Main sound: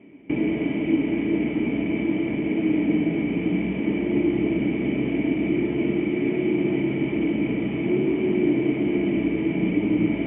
fan